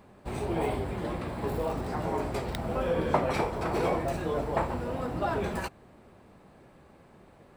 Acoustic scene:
restaurant